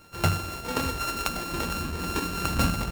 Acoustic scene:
elevator